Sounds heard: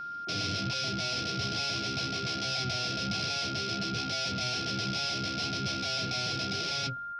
guitar, plucked string instrument, musical instrument, music